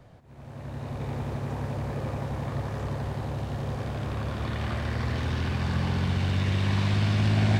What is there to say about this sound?
P-51 Mustang Takeoff
The wonderful music of a P-51B Mustang taking off powered by an amazing Packard Merlin V12 engine.
Merlin, V12, Veteran